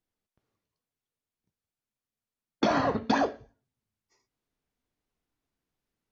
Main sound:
cough